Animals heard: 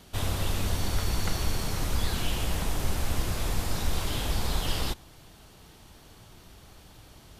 Dark-eyed Junco, Ovenbird, Red-eyed Vireo